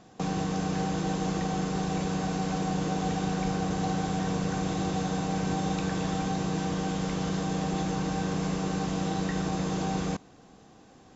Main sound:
pump